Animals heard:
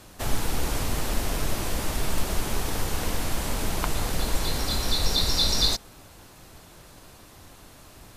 Black-throated Green Warbler, Ovenbird